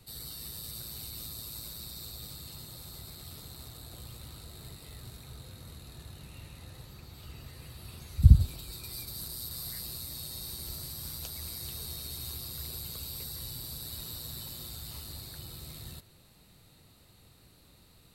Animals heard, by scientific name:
Neocicada hieroglyphica